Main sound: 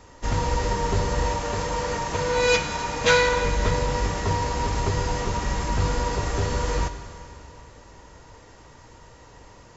slide rail